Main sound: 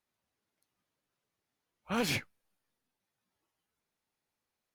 sneeze